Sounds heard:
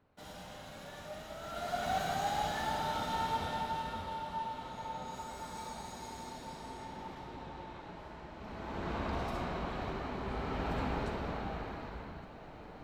train, vehicle, rail transport